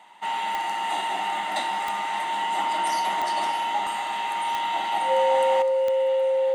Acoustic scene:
subway